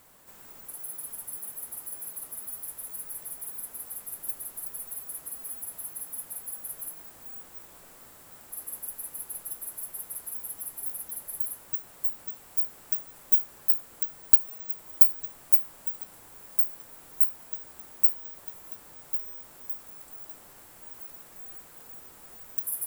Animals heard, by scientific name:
Tettigonia viridissima